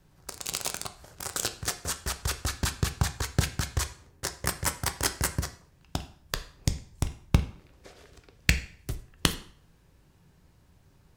Sound for tear apart the clothes
apart, broke, clothes, field, record, recording, scratch, tear, vetement